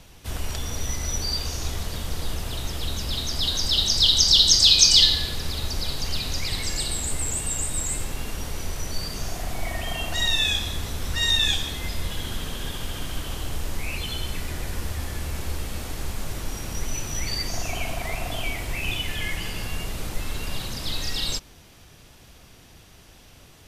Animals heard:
Black-and-white Warbler, Black-throated Green Warbler, Blue Jay, Hairy Woodpecker, Ovenbird, Red-breasted Nuthatch, Rose-breasted Grosbeak, Wood Thrush